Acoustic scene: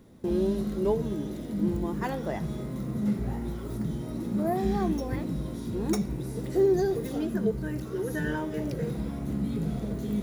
restaurant